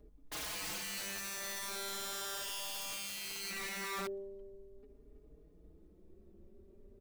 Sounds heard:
bowed string instrument, musical instrument, music